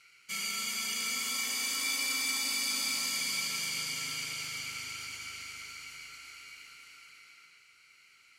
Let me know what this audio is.
Creepy Transition sound fx.